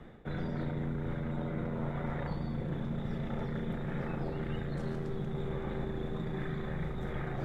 Recorded in 2011 while coming out of the Thurston Lava Tube in Volcanoes National Park on the island of Hawaii. There was an incredible phasing sound that I missed while trying to get the recorder out, but you can hear a little at the beginning.